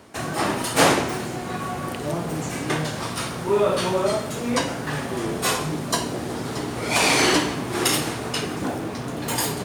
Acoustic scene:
restaurant